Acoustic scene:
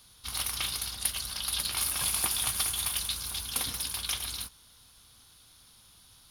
kitchen